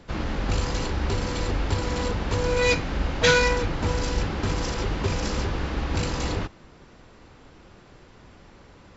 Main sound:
slide rail